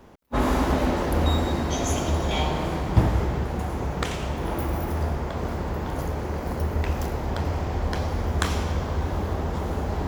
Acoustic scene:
subway station